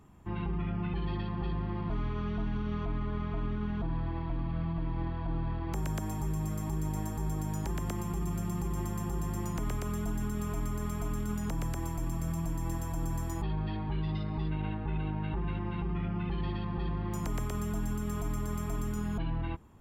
SNAKE IN DA GRASS
This is part of the Electro Experimental. Calming I think.
- recorded and developed August 2016. I hope you enjoy.